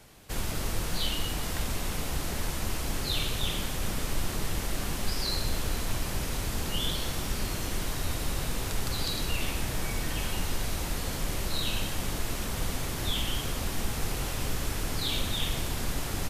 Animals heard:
Black-throated Green Warbler, Blue-headed Vireo, Hermit Thrush